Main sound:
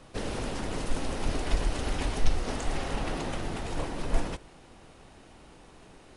rain